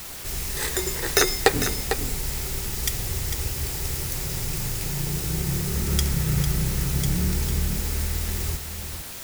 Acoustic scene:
restaurant